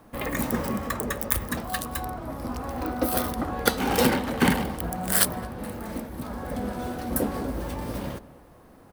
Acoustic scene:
cafe